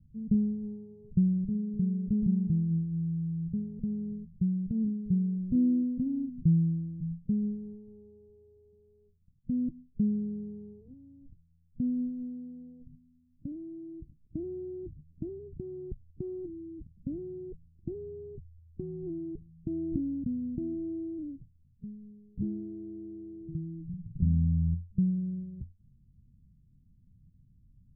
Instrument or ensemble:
acoustic guitar